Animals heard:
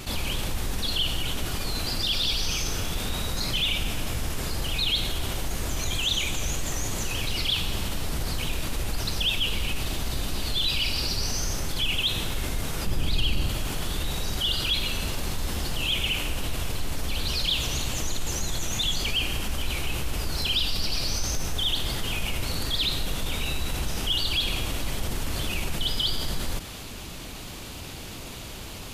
Black-and-white Warbler, Black-throated Blue Warbler, Eastern Wood pewee, Ovenbird, Red-eyed Vireo